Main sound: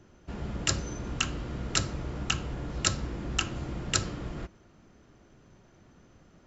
valve